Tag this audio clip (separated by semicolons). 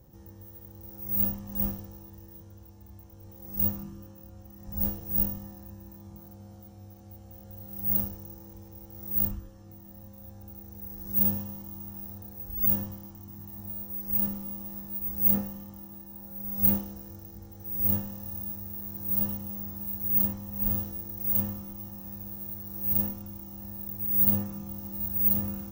light-saber; weapons; sfx; sci-fi